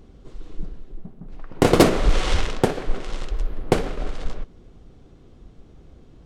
Firework foreground
New year fireworks